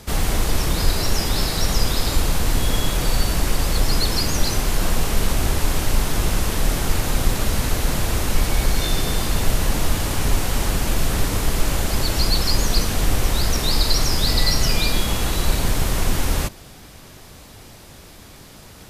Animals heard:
Common Yellowthroat, Hermit Thrush, Magnolia Warbler